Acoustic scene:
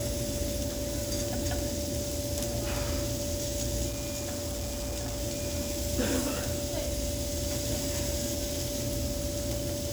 restaurant